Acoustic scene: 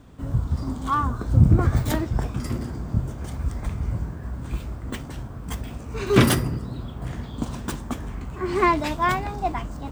park